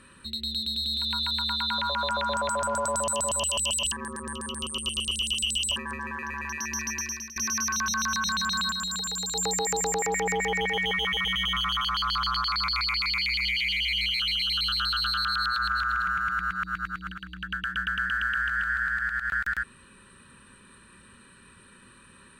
grainulated awesomeness2
awesome synth fart i made with granuizing a bass sound
grain, fart, granulized, bass, synth, granulated